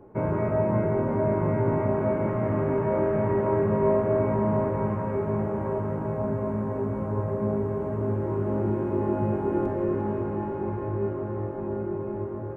Ambient Wave 36
Combination of previous sounds.
This marks the end of Pack 3. I don't like going over half a gig on sound packs. So now onto pack 4 ;)
Ambient Wave 31
Ambient Wave 14
Elementary Wave 11
Ambiance, Drone, Drums, Cinematic